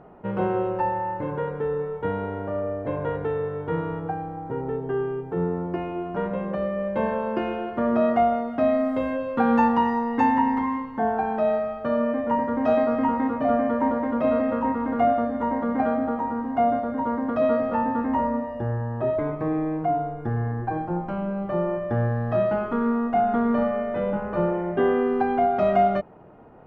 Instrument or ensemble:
solo piano